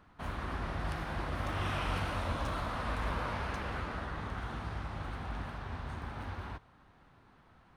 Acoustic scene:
street